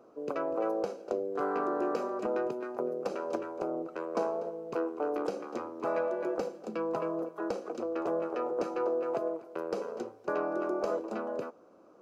Korg Volcakeys, Boss Dr3, Yamaha Pacifica electric, Muslady mini-mixer (delay), recorded directly to my LG Smart Phone
guitar, mood, synth